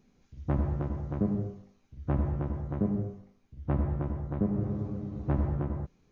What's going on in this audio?
beat with kaoos
kaoos, mix, sample